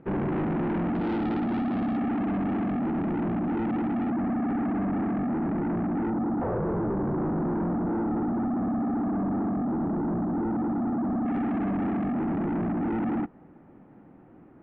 Distorted sin wave scream 2 [LOUD]
dark, distorted, distortion, experimental, flstudio, gabber, hard, hardcore, loud, noise, noisy, processed, sfx, sine, vst